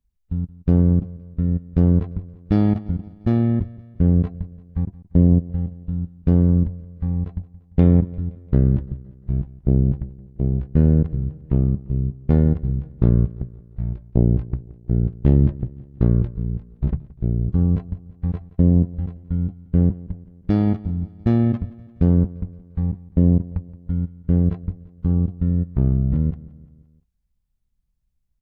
Song7 BASS Fa 3:4 80bpms
HearHear, Piano